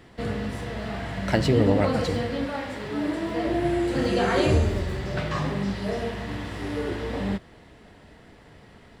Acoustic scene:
cafe